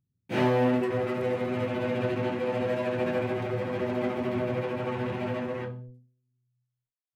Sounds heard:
bowed string instrument, musical instrument, music